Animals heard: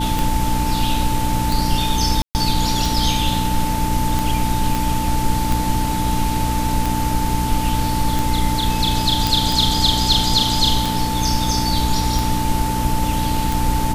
Indigo Bunting, Ovenbird, Red-eyed Vireo